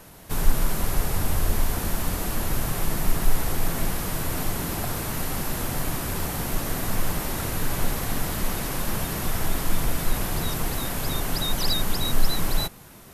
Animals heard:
American Pipit